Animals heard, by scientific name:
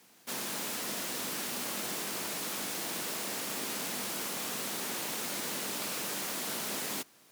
Chorthippus mollis